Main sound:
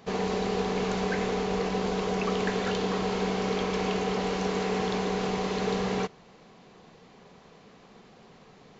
pump